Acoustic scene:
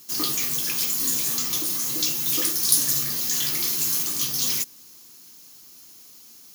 restroom